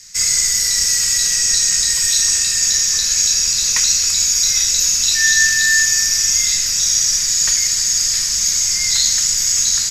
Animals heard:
Rufous-fronted Antthrush, Spot-winged Antshrike